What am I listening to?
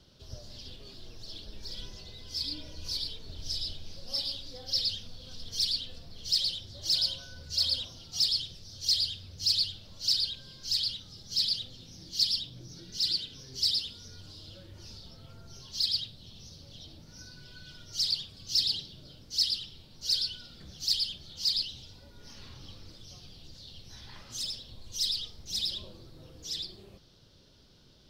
bird ambiance with motorcycle
field recording with lots of birds @ a village in Spain.
4th recording in a group of seven.